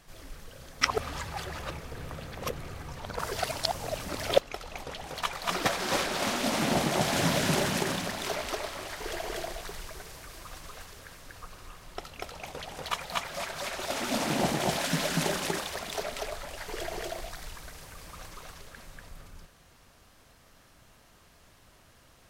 This is a short extract from a sound installation 'The Ocean Misses a Beat' commissioned for a festival in Plymouth, UK and subsequently presented in Chester as part of the 'Up the Wall' Festival. It features recordings of the sea I made at Heybrook Bay in Devon.